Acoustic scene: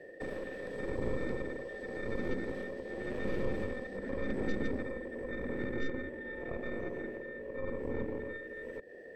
elevator